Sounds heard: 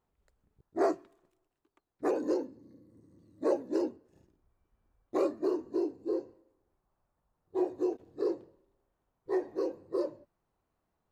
bark, dog, domestic animals and pets, animal